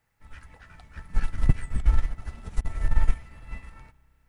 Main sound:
siren